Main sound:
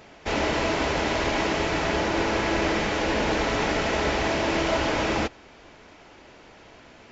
fan